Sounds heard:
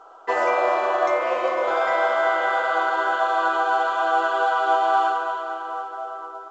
singing, musical instrument, human voice, music